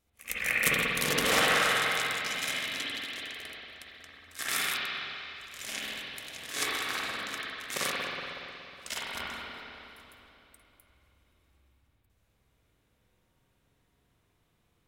Not just a crush/crunch, but a lot of gritty movement afterward that might prove suitable for footwork in gritty conditions, as with wet, fine-gravel on hard pavement, or some such. It's actually egg-shells on tile. See the pack description for general background.
bug, crack, crackle, crunch, crush, eggshell, egg-shells, grind, grit, quash, smash, smush, squash, squish